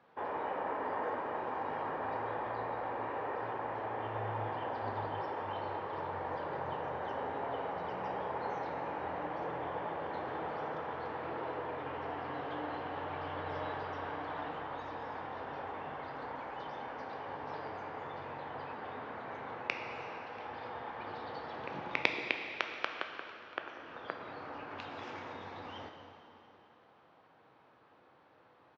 Riverside ambiance 1
birds, nature, ambience, spring, ambient, bird, ambiance, field-recording, forest, birdsong